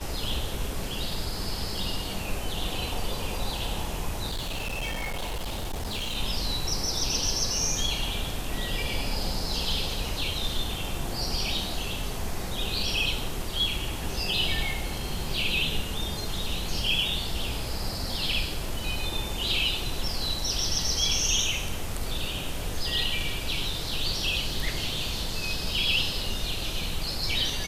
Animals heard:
Black-throated Blue Warbler, Hermit Thrush, Ovenbird, Pine Warbler, Red-eyed Vireo, Wood Thrush